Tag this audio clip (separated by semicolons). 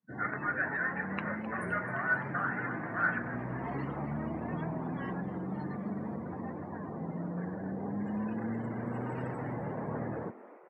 town; machines; city; ambiance; zoom-h1; rio-de-janeiro; field-recording; atmosphere; noise; ambient; ambience; people; street; soundscape; dialog; traffic; brazil; announcements; subway